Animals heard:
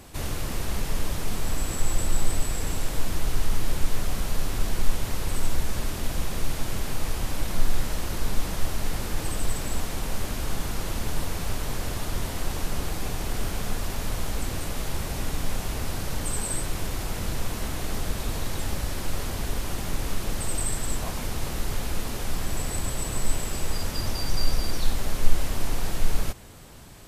Blackpoll Warbler, Golden-crowned Kinglet